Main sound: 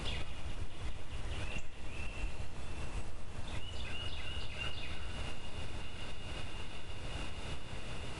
bird chirp